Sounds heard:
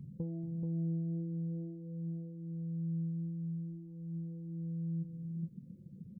bass guitar, guitar, plucked string instrument, musical instrument, music